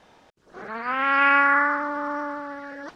distort-meow
I made a cat sound like it was in the mating season by slowing down the "meow" and dropping it an octave.
miaow, meow, cat